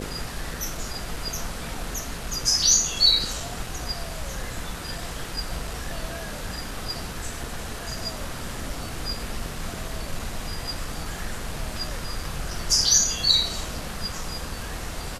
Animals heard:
Orange-billed Nightingale-Thrush